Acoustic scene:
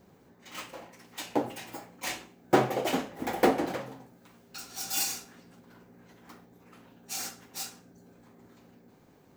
kitchen